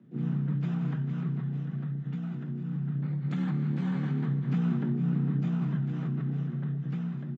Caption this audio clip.
Bass line 1
Hello friends!
Electronic motives for your music, game or cinematic production ;)
Absolutely free, just download and use it!
Best wishes and good luck!
bass-line, drums, electronic, low-bass, rhytmic, sub-bass, techno, trance